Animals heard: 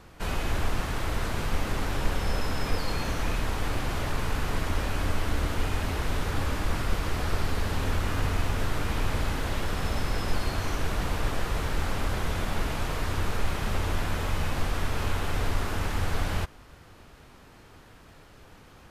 Black-throated Green Warbler